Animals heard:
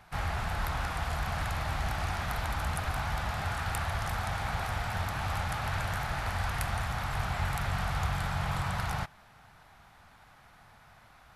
unidentified bird